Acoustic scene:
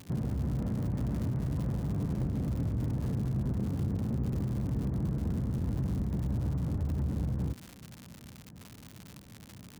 car